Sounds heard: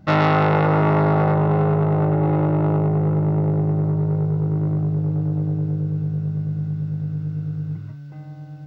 guitar, plucked string instrument, musical instrument, music